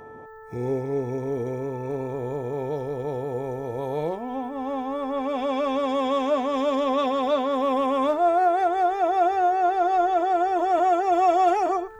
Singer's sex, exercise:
male, long tones